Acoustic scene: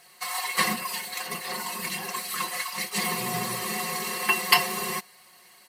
kitchen